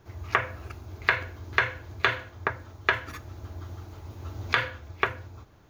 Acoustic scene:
kitchen